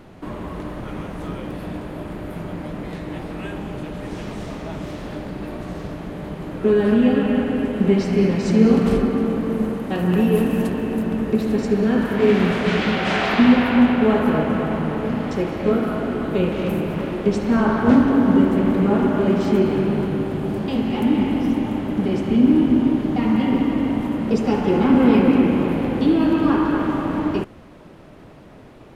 Sound of trains in the station